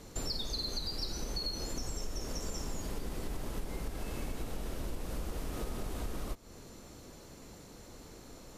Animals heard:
Hermit Thrush, Winter Wren, Yellow-rumped Warbler